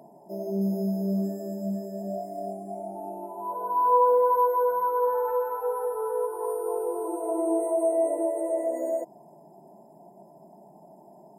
mystery riddle sacrament
mystery, riddle, sacrament